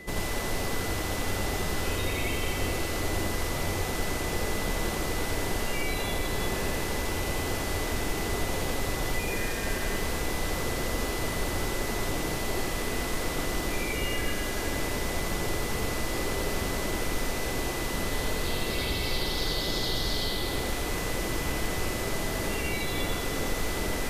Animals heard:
Ovenbird, Wood Thrush